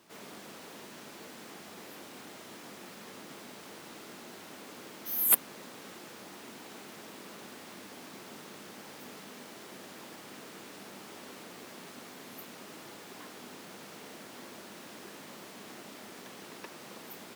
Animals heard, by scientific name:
Poecilimon pseudornatus